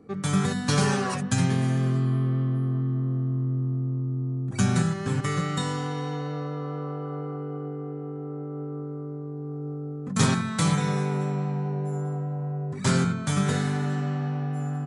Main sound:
guitar